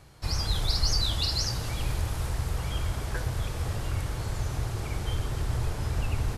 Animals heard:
Common Yellowthroat, unidentified bird